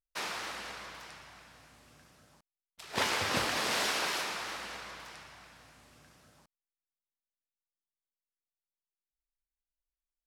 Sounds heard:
water